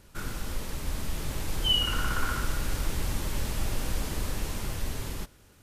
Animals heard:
Downy Woodpecker, Hermit Thrush